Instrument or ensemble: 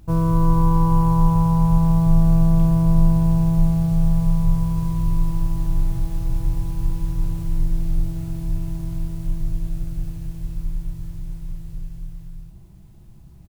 grand piano